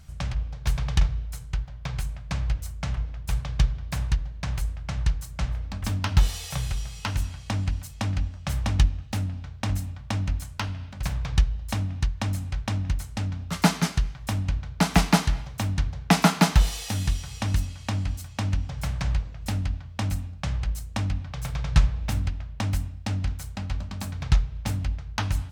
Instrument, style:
drum kit, jazz